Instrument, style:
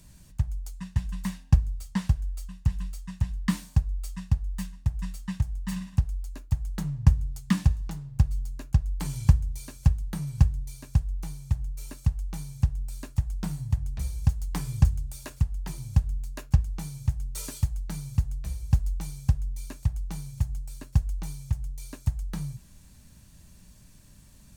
drum kit, afrocuban